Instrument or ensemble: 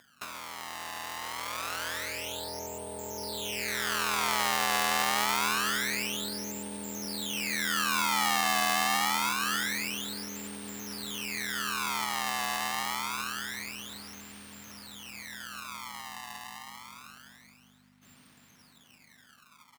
grand piano